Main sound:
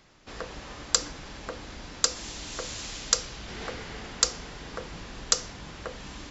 valve